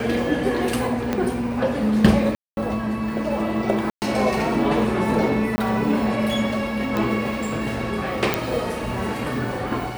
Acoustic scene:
crowded indoor